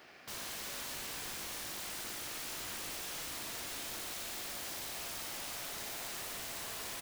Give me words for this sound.
THE REAL VIRUS 01 - HARD FILTER SWEEP LEAD DISTOLANIA is a multisample created with my Access Virus TI, a fabulously sounding synth! Is is a hard distorted sound with a filter sweep. An excellent lead sound. Quite harsh, not for sensitive people. Enjoy!